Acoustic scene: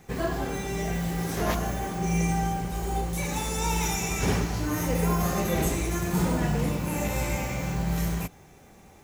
cafe